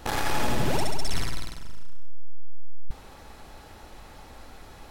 Troy's racket pong
Video game sound by Troy Hanson
8-bit, arcade, chip, lo-fi, retro, video-game